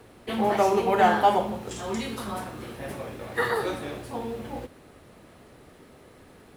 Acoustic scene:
crowded indoor